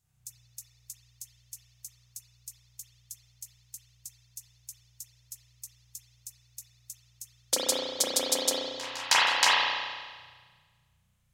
Hi Hat and Claps 95 bpm
clapping, moderate